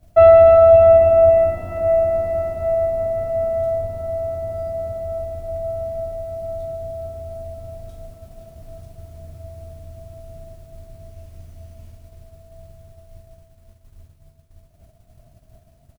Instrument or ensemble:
grand piano